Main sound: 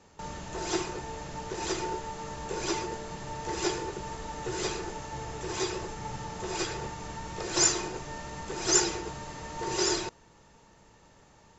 slide rail